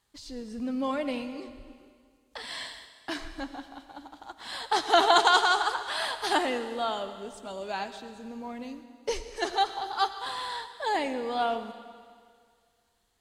laughing/evil: I love the smell of ashes in the morning
laughing, love, ashes, voice, sample, I, smell, evil, morning, female